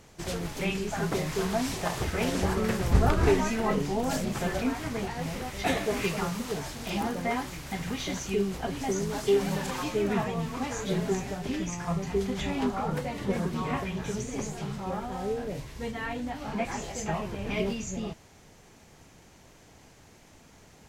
Train Luzern-Engelberg
Train from Luzern to Engelberg. There's some people talking Swiss-german. You can hear the announcement through the speaker, the door, and the start
schweizerdeutsch, train, swiss-german, Station, announcement, Luzern, Engelberg, voice, ambience, people, field-recording